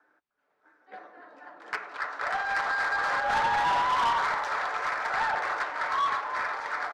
Various Theatre Applause
Various medium sized audience applauses.
applause, clapping